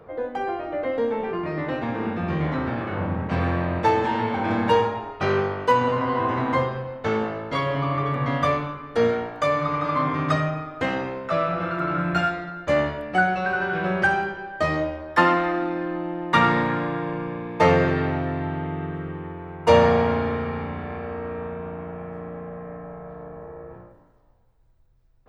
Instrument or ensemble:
solo piano